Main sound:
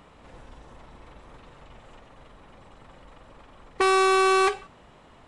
truck